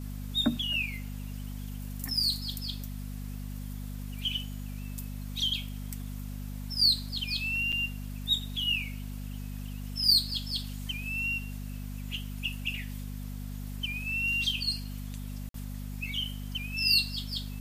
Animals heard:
Blue-naped Mousebird, Mocking Cliff-Chat